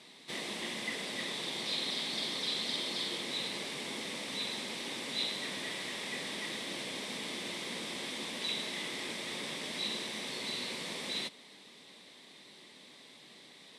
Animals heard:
American Robin, Ovenbird